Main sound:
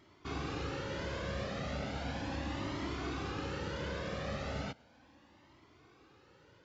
fan